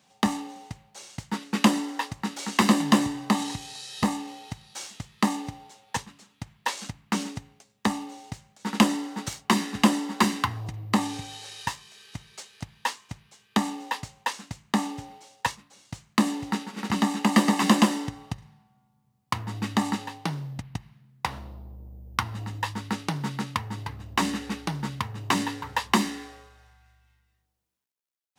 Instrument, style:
drum kit, reggae